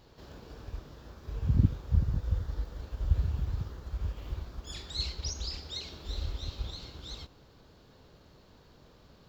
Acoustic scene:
park